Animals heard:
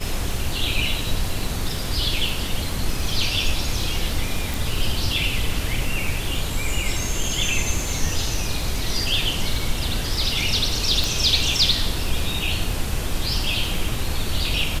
Black-and-white Warbler, Chestnut-sided Warbler, Eastern Wood pewee, Ovenbird, Red-eyed Vireo, Rose-breasted Grosbeak, Winter Wren